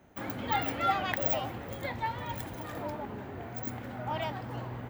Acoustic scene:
residential area